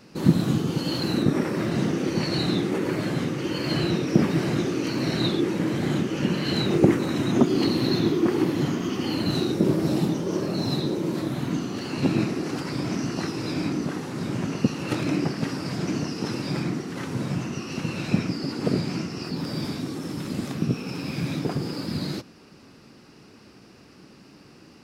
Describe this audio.
Mono recording of a traditional Dutch windmill called De Veendermolen, which is located in Roelofarendsveen (village), Kaag en Braassem (municipality), Noord-Holland (province), Netherlands (country). This time spinning increasingly faster.
Recorded in the summer of 2011 with my iPhone 4 (Blue FiRe app).